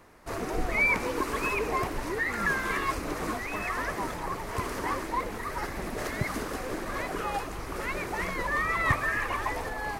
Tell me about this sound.
Strandbad - im Wasser - Sommertag - Parsteiner See - 201107
Recorded summer 2011 in a lake called "Parsteiner See" - Germany, region Brandenburg, near the village Parstein.
atmosphere, summerday